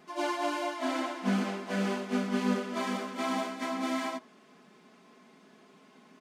synth-1 sound loop
loop, sound, synth-1, techno, trance, vst